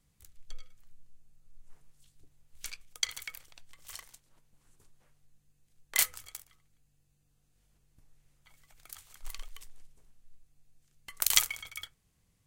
wooden sticks or firewood
wood sticks being dropped
being, dropped, firewood, sticks, wooden